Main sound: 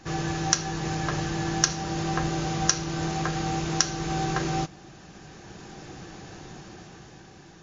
valve